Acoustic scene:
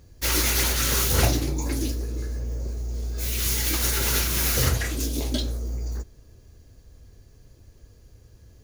kitchen